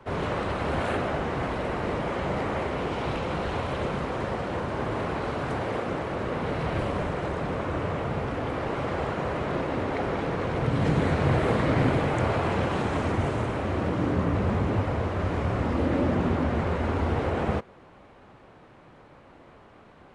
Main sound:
wind